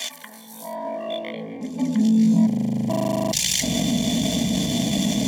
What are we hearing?
Some IDM In fruity loops.... Yay
Mostly taking made drumloops and melodies and changing the time and pitch to miniscule amounts.